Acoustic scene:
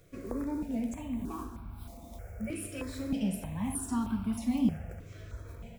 subway station